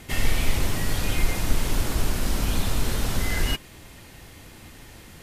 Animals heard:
Wood Thrush